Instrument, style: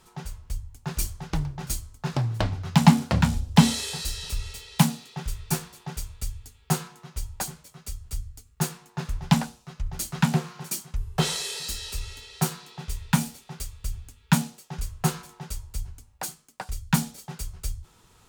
drum kit, middleeastern